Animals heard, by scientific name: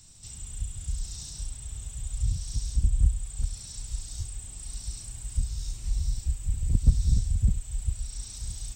Neotibicen robinsonianus